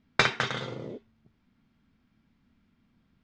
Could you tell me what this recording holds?
Øl Dåse 5
this sound is made using something in my kitchen, one way or another
hit, percussion, kitchen